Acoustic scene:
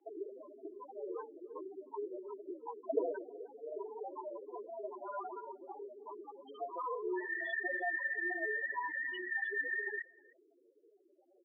crowded indoor